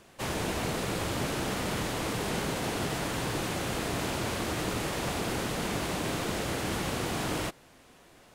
waterfall alberta rmnp 02
Perched about 25 feet over Alberta Falls. Recorded in Rocky Mountain National Park on 19 August 2008 using a Zoom H4 recorder. Light editing work done in Peak.